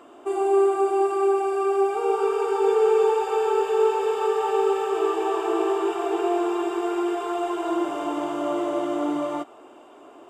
Similar to ambient beat 1 but less happy